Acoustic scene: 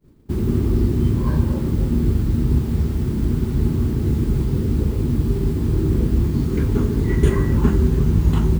residential area